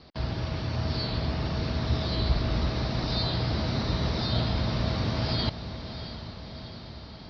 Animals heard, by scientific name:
Neotibicen pruinosus